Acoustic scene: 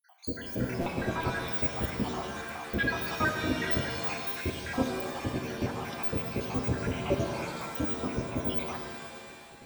cafe